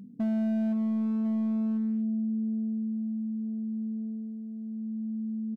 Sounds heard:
bass guitar, guitar, plucked string instrument, musical instrument, music